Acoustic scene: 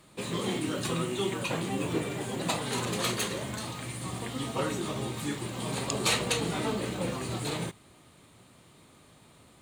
crowded indoor